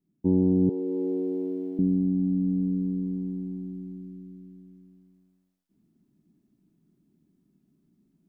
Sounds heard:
bass guitar, guitar, plucked string instrument, musical instrument, music